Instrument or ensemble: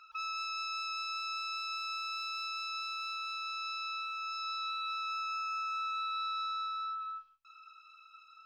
oboe